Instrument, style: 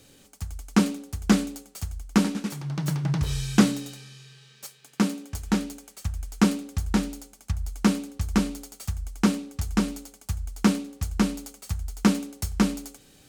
drum kit, dance